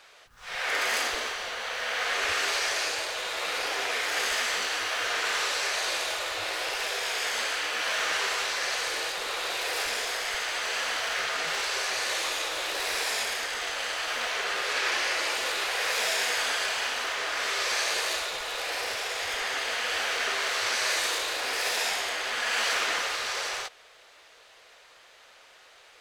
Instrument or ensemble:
ocean drum